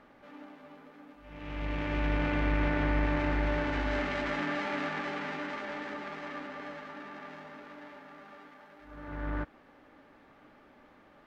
Dark Pulsing drone
Pulsing drone sound i made on a my Behringer Model D analog synthesizer, recorded with reverb and delay effects in Ableton Live. Some processing was done later in Adobe Audition to finalize this sound.